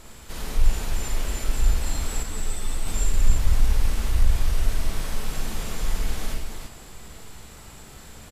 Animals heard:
Golden-crowned Kinglet, Mountain Chickadee